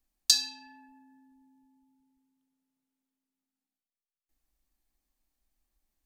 Wine Glass Hit C4
Wine glass, tuned with water, being hit with an improvised percussion stick made from chopstick and a piece of plastic. Recorded with Olympus LS-10 (no zoom) in a small reverberating bathroom, edited in Audacity. The whole pack intended to be used as a virtual instrument.
Note C4 (Root note C5, 440Hz).
hit, note, percussion, one-shot, percs, clean, melodic, glass, water, percussive, wine-glass, tuned, instrument